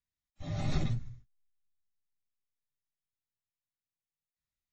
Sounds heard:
engine